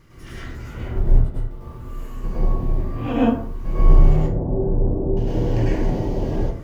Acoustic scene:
elevator